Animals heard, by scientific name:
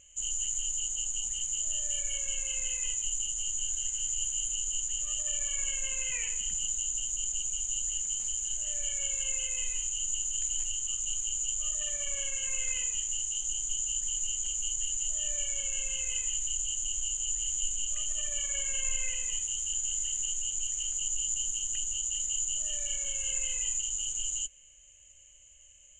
Physalaemus albonotatus